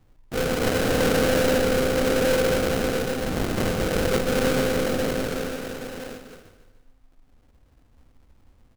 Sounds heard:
bowed string instrument, musical instrument, music